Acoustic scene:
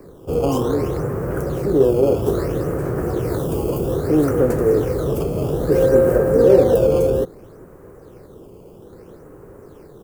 subway